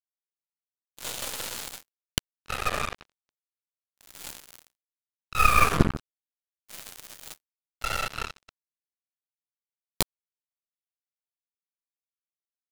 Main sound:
sigh